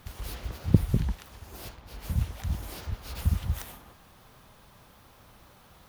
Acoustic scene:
residential area